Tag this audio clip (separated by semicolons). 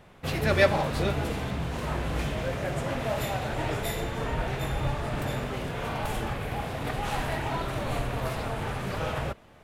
chatter; crowd; market; people; talking; voices; walla